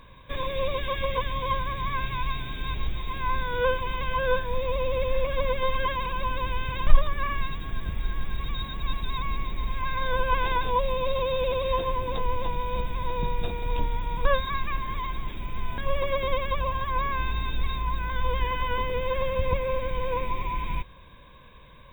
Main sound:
mosquito